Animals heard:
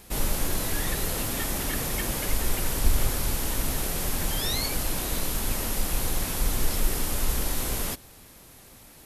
Erckel's Francolin, Hawaii Amakihi